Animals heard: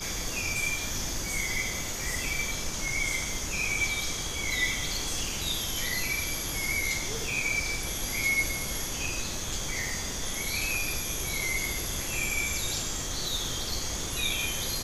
Amazonian Motmot, Amazonian Pygmy-Owl, Hauxwell's Thrush, unidentified bird